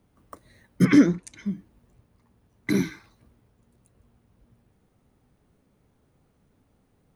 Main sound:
throat clearing